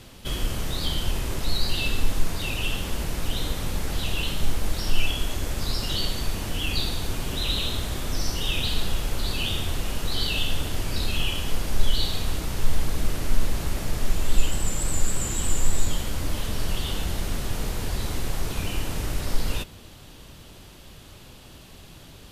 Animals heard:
Black-and-white Warbler, Red-eyed Vireo